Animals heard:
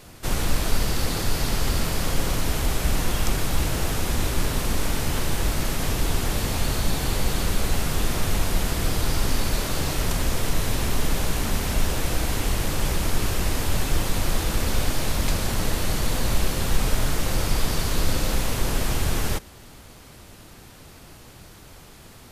Chestnut-sided Warbler, Pine Warbler